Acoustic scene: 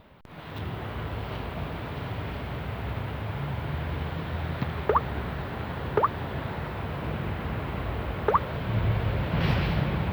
residential area